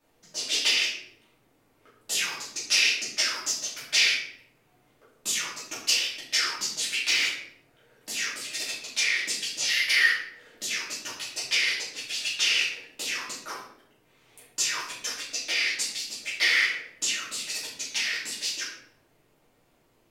closed-mouth beatboxing. Various scratch sounds and other SFX - all done with my vocals, no processing.
bass, beatbox, beatboxing, chanting, drum, drums, industrial, loop, looping, loops, male, mansvoice, percussion, strange, tribal, vocals, whish, whoosh, wipe